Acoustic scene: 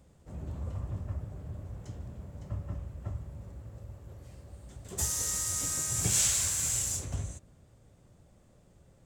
bus